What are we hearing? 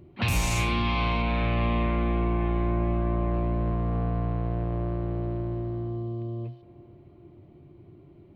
10 Bb death metal guitar hit
Guitar power chord + bass + kick + cymbal hit